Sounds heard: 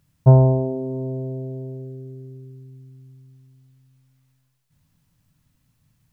bowed string instrument, musical instrument, music